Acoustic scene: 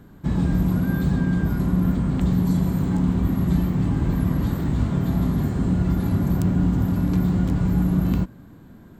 bus